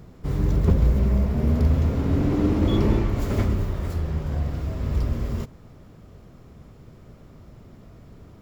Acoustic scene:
bus